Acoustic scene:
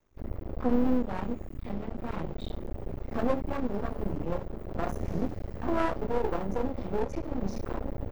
bus